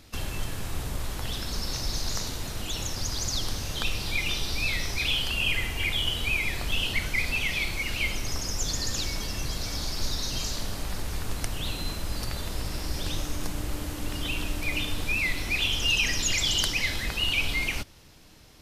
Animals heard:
Black-throated Blue Warbler, Chestnut-sided Warbler, Common Yellowthroat, Hermit Thrush, Ovenbird, Red-eyed Vireo, Rose-breasted Grosbeak